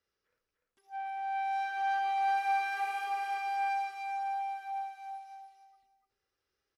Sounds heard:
wind instrument and woodwind instrument, musical instrument, music